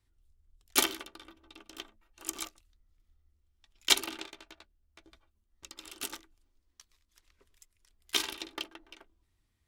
Lapices caen sobre mesa
pencils fall on the table
pen, table, lapiz, fall